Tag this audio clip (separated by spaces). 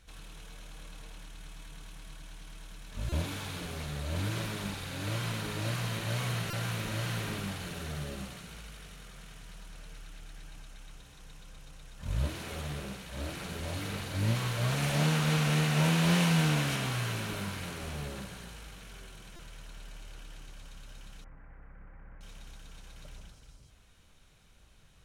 car engine gas